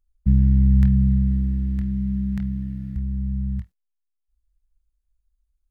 Sample05 (acid-B- 6)
Acid one-shot created by remixing the sounds of